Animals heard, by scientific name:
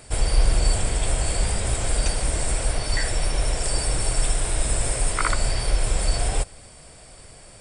Dendropsophus elegans, Phyllomedusa distincta